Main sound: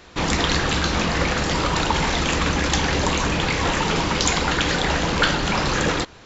pump